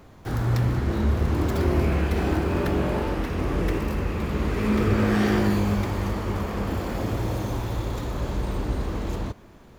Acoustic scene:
street